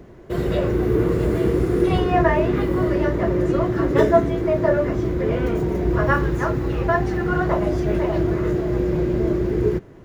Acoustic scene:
subway